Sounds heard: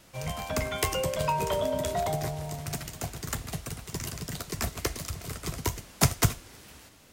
keyboard typing, phone ringing